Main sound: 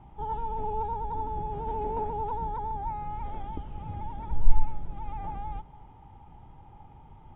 mosquito